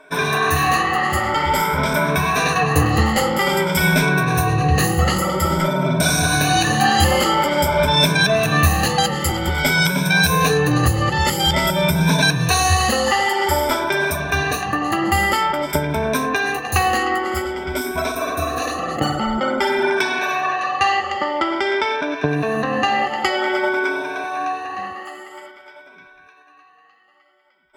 OHC 495 - Clouds
Clouds Acoustic Electronic Guitar Flying Glitch Experimental Vocoder
Electronic, Flying, Acoustic, Clouds, Vocoder, Guitar, Glitch, Experimental